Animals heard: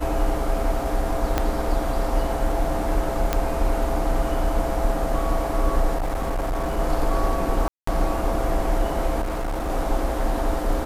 Common Yellowthroat